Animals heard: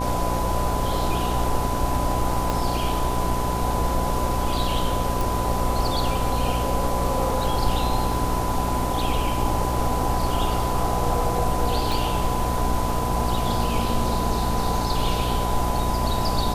Ovenbird, Red-eyed Vireo